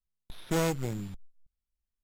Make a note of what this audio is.
Seven - circuit bent from a child's teaching aid